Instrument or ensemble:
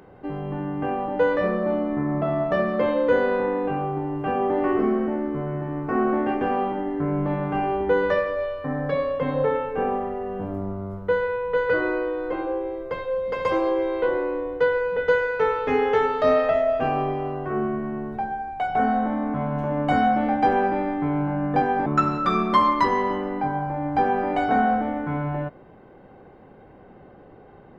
solo piano